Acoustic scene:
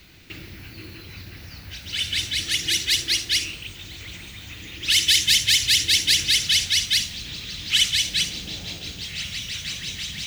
park